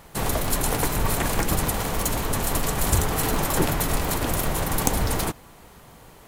Opening and closing a door, and shaking of mats. Dripping and snow in the background.
Cut out of the recording "snow and dripping" and can easily be integrated on top of that.
Recorded on a Zoom H6, with XY mic (electret) at 90 degrees, fake fur on the mike and a plastic bag on the recorder.